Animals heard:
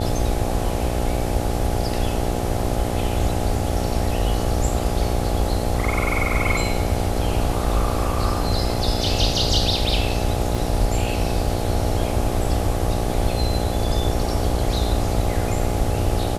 American Goldfinch, Black-capped Chickadee, Gray Catbird, Northern Waterthrush, unidentified bird